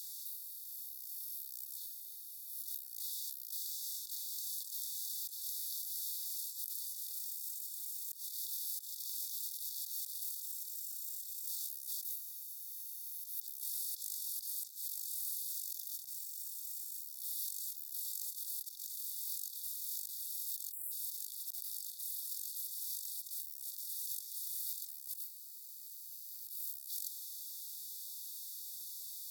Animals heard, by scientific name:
Arcyptera fusca